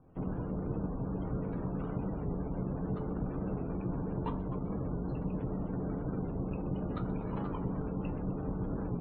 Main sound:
pump